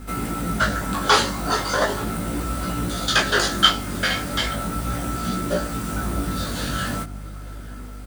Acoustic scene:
kitchen